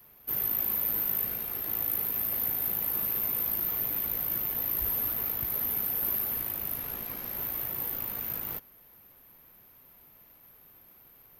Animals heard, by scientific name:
Cyphoderris monstrosa